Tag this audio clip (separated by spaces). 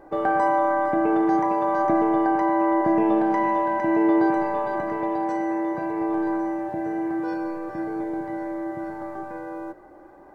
guitar electric harmonics